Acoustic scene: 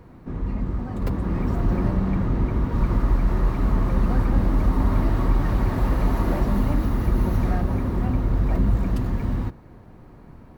car